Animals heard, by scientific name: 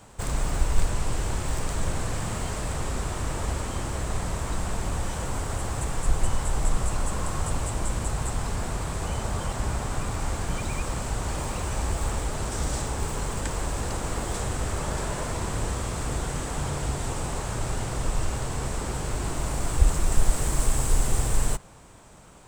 Yoyetta celis